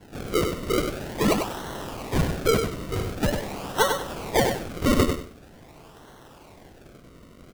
dogs barking
Walking my dogs in a big field with dogs from the area barking.
bark, barking, dogs, field, field-recording, outside, walk